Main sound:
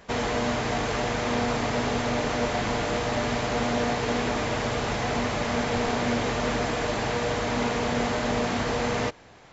fan